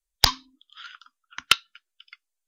Soda can - Open
Opening a soda can
coke, tin, soda, open, can, cracking